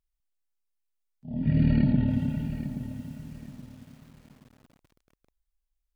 A lion growl (not real of course, but it sounds real!).
If you enjoyed the sound, please STAR, COMMENT, SPREAD THE WORD!🗣 It really helps!